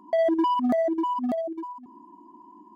colson sound2
bip, experience, rhythmic, short, sound, strange